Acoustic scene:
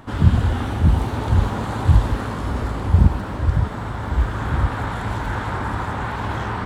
residential area